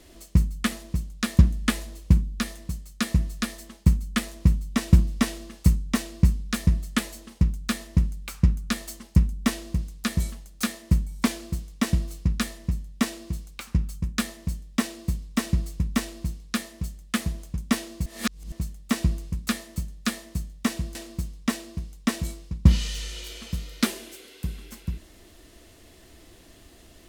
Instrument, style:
drum kit, rock